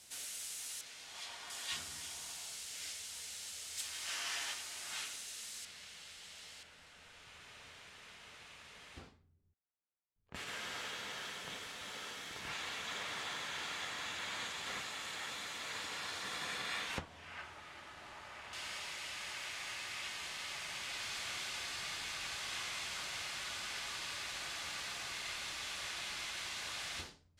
Using a plasma cutter to cut a metal plate in pieces.